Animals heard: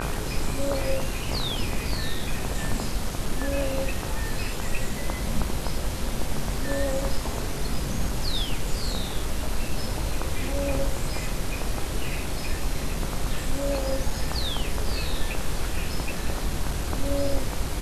Rufous-collared Sparrow, unidentified bird